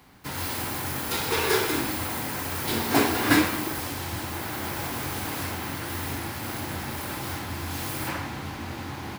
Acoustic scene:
restaurant